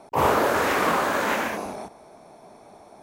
cell screams 13
Short processed samples of screams
horror, breath, processed, monsters, scream, vocal, effect, monster, fx, screams, human, air